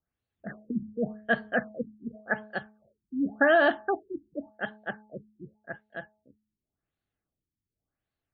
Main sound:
laughter